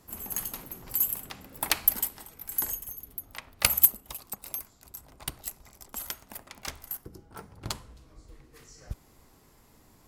Keys Oppening
Keys unlocking the door <-
This was recorded by an H1 Zoom Handy Recorder at my home in Brazil.
;D
city, house